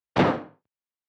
Getting hit in a video game. Overprocessing an own recording.
Edited with Audacity.
Plaintext:
HTML:
adventure, hit, pain